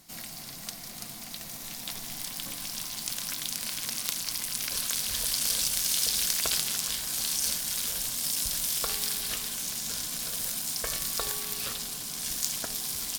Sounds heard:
frying (food), domestic sounds and home sounds